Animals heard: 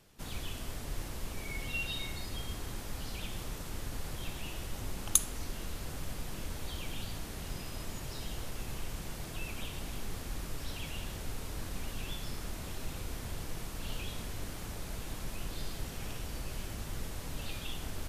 Black-throated Green Warbler, Hermit Thrush, Red-eyed Vireo